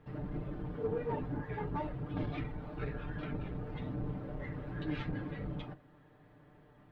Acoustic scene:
residential area